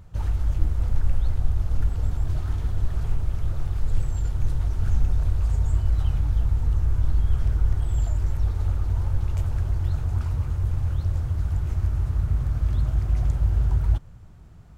cargo ship on the river Elbe
Recording of the "City of Hamburg", a ship transporting airbus planes, sailing on the river Elbe near Hamburg towards the sea. You can hear the hum of the engine, followed by some waves. Inside mics of the Sony PCM-D50.
Here is a picture: